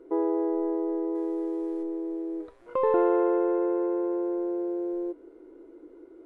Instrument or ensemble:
electric guitar